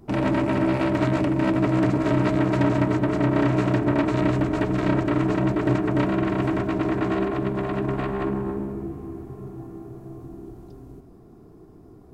burning iceberg
recordings of a grand piano, undergoing abuse with dry ice on the strings
screech, abuse, dry, ice, piano, scratch, torture